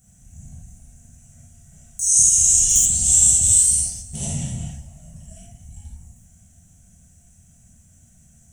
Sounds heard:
sink (filling or washing), domestic sounds and home sounds